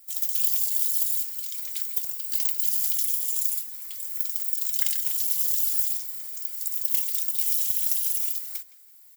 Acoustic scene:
restroom